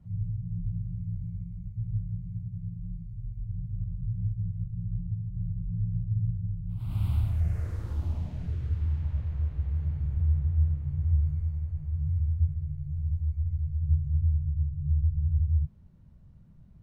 Kolag System in IG date 248/6/3048. Due to an issue with gravity regulator GR07, we had to land on the third closest planet, which, upon assessment, was found to be the least hazardous in the closest 11 candidates. With some luck we managed to approach the surface far away from an area where we observed interesting greenish atmospheric explosive phenomena, very different from normal electric discharges. The scientific team determined that these are also the source of repetitive rumble sounds that, due to the reflectivity of atmospheric layers with higher than average density, become the ominous echoes that can be heard in the attached field recording. Some oxygen makes the gases breathable with AOF9 filters. Ship repair has begun. The sounds can be nice to hear for a while but it is certain that they would have an impact on the team's psychological integrity in the long run so all human resources are temporarily allocated to repairs as we're eager to return to our journey.
In faith,